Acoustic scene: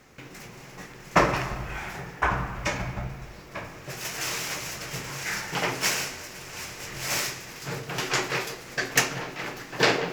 restroom